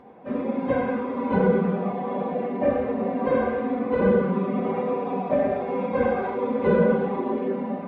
Hope ( Music sad melody )
sad, sadness, hope, melancholy, piano, melody, tragic